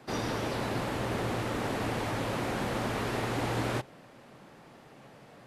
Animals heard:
American Goldfinch